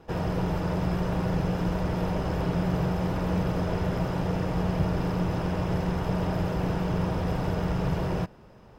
Computer Fan Loop
A recording of my PC fan. Sounds a lot like any common air conditioner.
ac, air, fan, high-quality, outside, wind